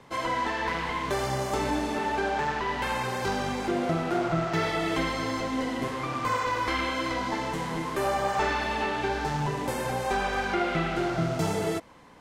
Short intro loop i made for my new song.
140, bmp, intro, loop, techno, trance